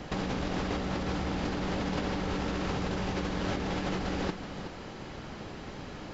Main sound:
pump